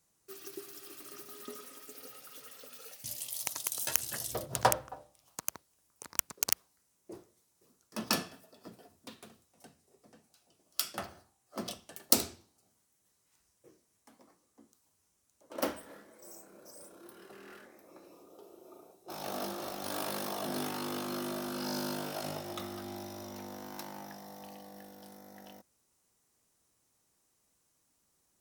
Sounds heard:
coffee machine, footsteps, running water